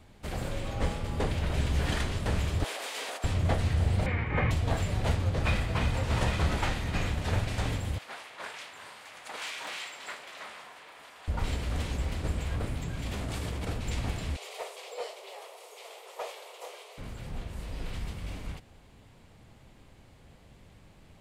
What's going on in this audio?
Old surface car crosses the street.
Recorded 2012-09-25 02:15 pm.
AB-stereo